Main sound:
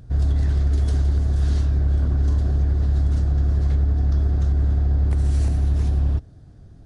bus